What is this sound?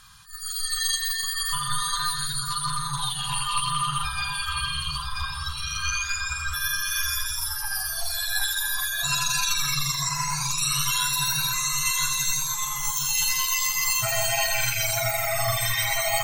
Strange - Supercollider
made by supercollider
fx, Sci-fi, supercollider